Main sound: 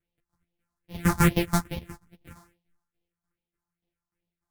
laughter